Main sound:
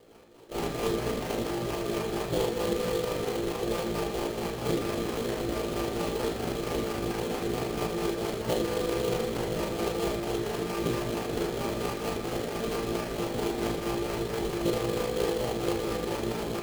slide rail